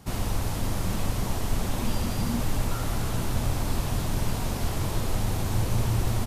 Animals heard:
Black-throated Green Warbler